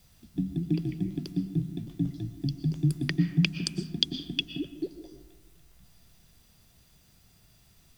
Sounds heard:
bathtub (filling or washing), gurgling, domestic sounds and home sounds, water